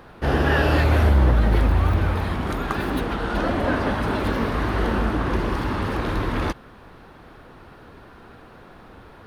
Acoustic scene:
street